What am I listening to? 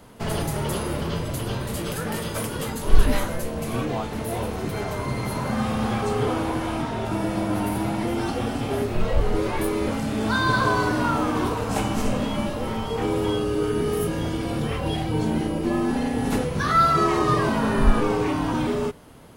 Sounds of an arcade on the boardwalk in Cape May, New Jersey.
video-games, slot-machines, videogames, h4n, arcade, slots, games